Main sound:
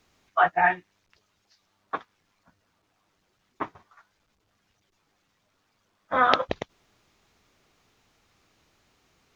cough